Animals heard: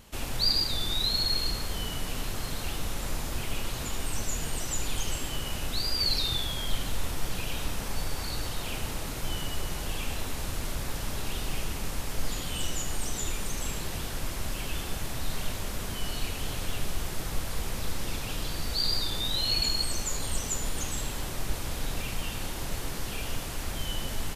Black-throated Green Warbler, Blackburnian Warbler, Eastern Wood pewee, Hermit Thrush, Red-eyed Vireo